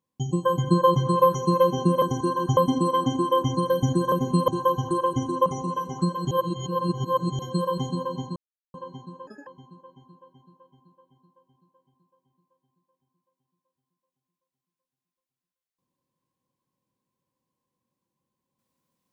A synth arpeggio.
arppegio, synth